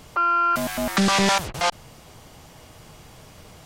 Tyrell-Glitch1
Tyrell synth-Glitch effekt 1bar mono-loop
Rec -Ableton 9 64Bit
Audacity
145bpm, electronic, electro